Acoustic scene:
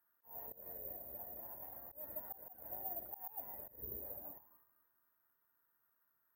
car